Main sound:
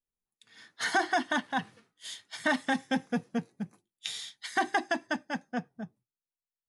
laughter